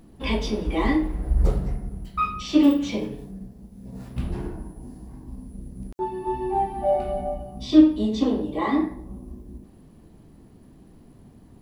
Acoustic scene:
elevator